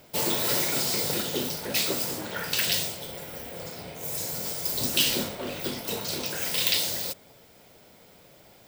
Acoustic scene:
restroom